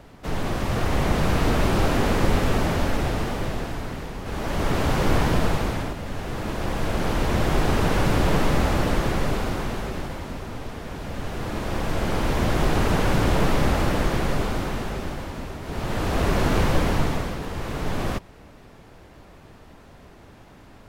Agua olas audacity
Sound generated by the audacity software imitating the waves of the sea
scl-upf13, surf, water, audacity, waves